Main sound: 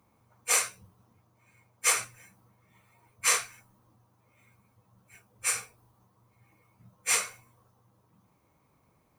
sneeze